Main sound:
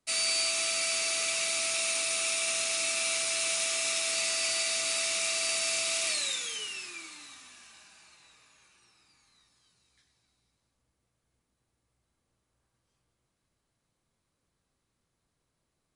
vacuum cleaner